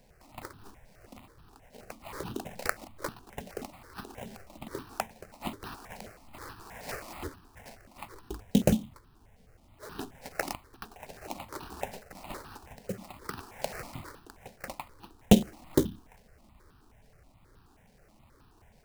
wood 16d trekkingshoes onoff
Putting trekking boots on/off on a wooden floor. Recorded with a ZOOM H2 in a basement of a house: a large wooden table placed on a carpet over concrete. Normalized with Audacity.